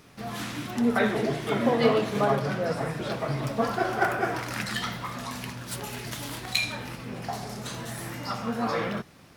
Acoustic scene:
crowded indoor